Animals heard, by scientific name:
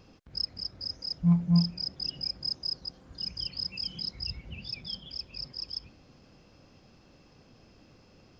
Gryllus campestris